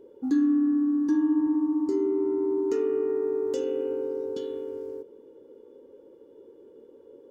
A recording of my Hapi drum